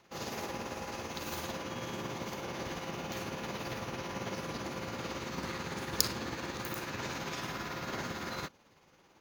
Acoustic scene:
residential area